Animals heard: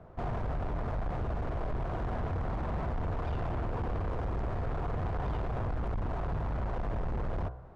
Yellow-bellied Sapsucker